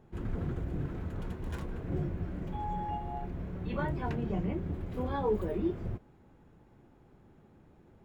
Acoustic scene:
bus